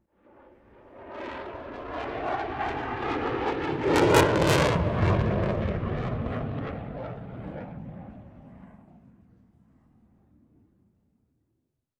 Eurofighter Typhoon Flyby 005 – Close Proximity
A recording of a flyby of a Eurofighter Typhoon – a modern jet engine fighter airplane – at an airshow in Berlin, Germany. Recorded at ILA 2022.
Aircraft, Aviation, Engine, Eurofighter, Flight, Flyby, Fuel, Jet-Engine, Manoeuvre, Roar, Stunt, Typhoon